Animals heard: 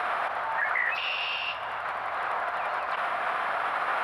Common Grackle, Red-winged Blackbird